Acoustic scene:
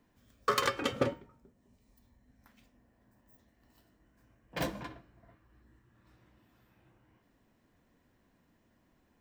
kitchen